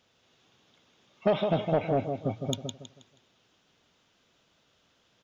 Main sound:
laughter